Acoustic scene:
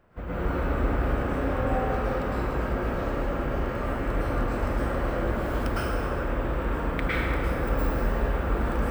residential area